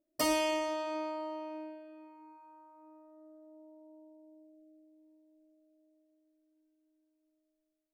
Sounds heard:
keyboard (musical), musical instrument, music